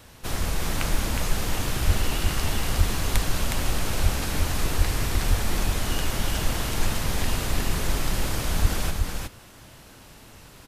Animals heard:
Hermit Thrush